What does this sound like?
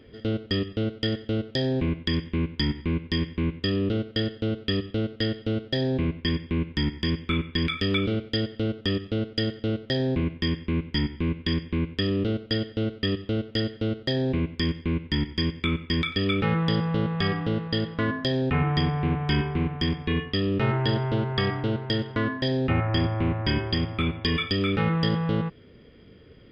Funny background music #7
You can use this loop for any of your needs. Enjoy. Created in JummBox/BeepBox.
calm, music, soundtrack